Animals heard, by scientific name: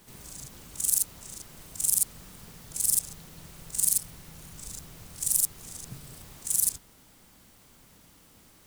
Euchorthippus declivus